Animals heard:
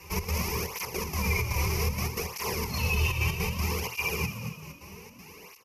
Baltimore Oriole, Wood Thrush